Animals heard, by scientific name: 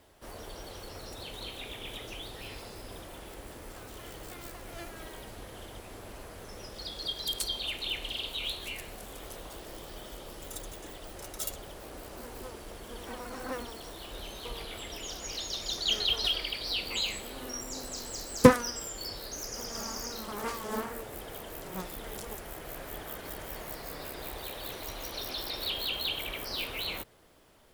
Chorthippus vagans